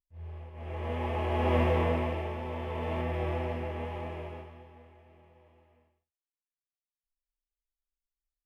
Choir Sting 4
A short choir sting, but with a synthesized chorus.
I'd love to see it!
sting, stinger, choral, religious, synth, music, electronic, vocal, church, melodic, singing, cinematic, choir, voice, processed, musical